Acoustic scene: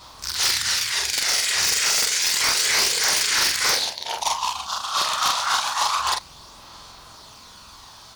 restroom